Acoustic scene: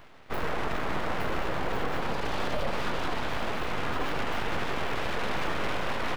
subway station